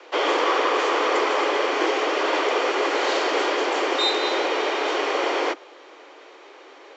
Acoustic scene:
subway station